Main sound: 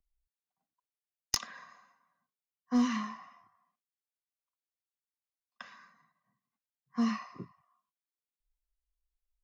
sigh